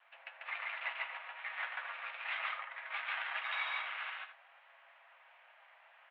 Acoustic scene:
kitchen